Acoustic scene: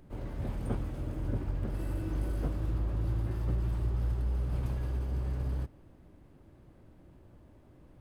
bus